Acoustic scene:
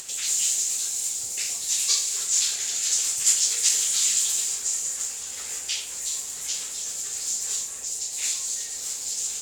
restroom